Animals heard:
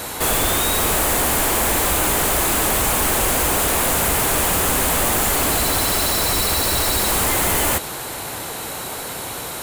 Eastern Wood pewee, Pine Warbler